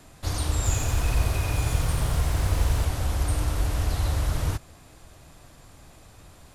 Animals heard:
Tufted Titmouse